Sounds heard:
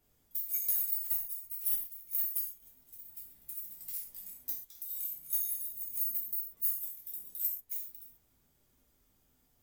keys jangling, domestic sounds and home sounds